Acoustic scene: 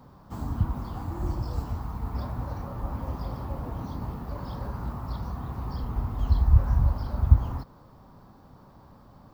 park